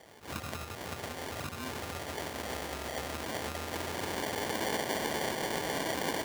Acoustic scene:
street